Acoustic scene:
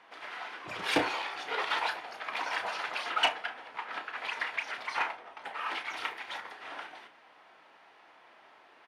kitchen